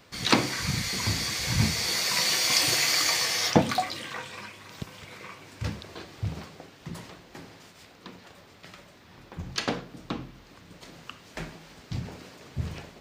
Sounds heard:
door open close, footsteps, running water